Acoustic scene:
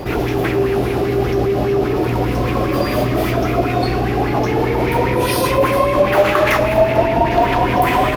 subway